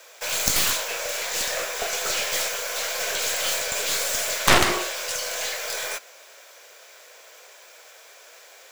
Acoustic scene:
restroom